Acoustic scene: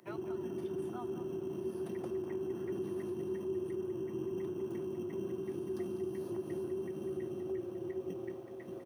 car